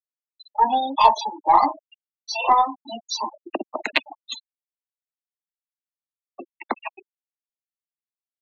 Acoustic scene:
elevator